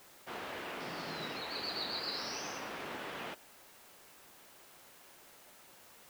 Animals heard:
Black-throated Blue Warbler, Red-eyed Vireo